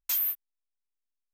this series is done through layering and processing many samples of drum sounds i synthesised using various plugins namely xoxo's vst's and zynaddsubfx mixed with some old hardware samples i made a long time ago. there are 4 packs of the same series : PERC SNARE KICK and HATS all using the same process.
synthetic, hi-hat, hithat, drums, layered, hats, high, processed, hat, hihat, hh, percussive